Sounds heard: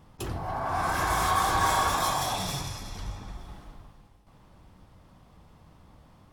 sliding door, door, domestic sounds and home sounds